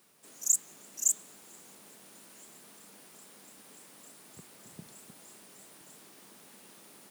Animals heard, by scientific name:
Pholidoptera aptera